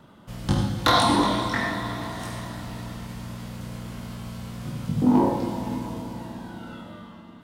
Sampled sound of water dripping in a bucket
night, dripping, dark, water